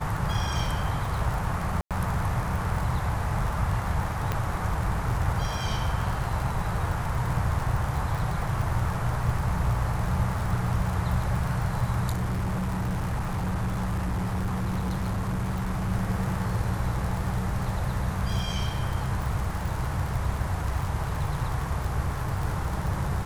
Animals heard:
Blue Jay